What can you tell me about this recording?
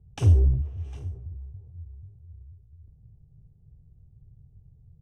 This long bassy Doucekick was created for future beats.